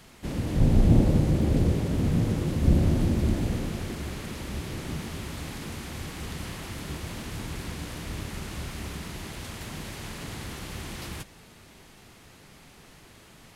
Loudest Thunderclap ever
A massive Thunderclap next to me.
big, donnerschlag, extreme, gewitter, heavy, krach, laut, loud, loudest, massive, rain, real, regen, schlag, storm, sturm, Thunder, thunderstorm